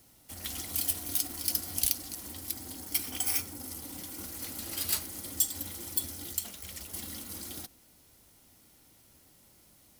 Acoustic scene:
kitchen